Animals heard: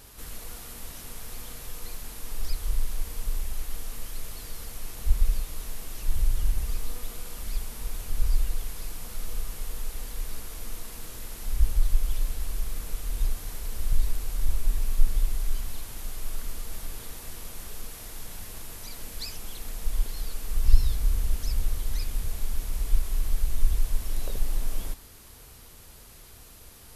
Hawaii Amakihi